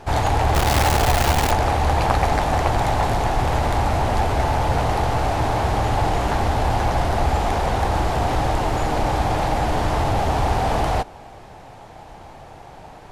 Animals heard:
Black-capped Chickadee